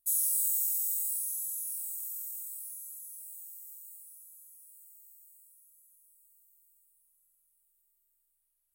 ss-purity crash
A high ringing percussion accent - very electronic
crash, electronic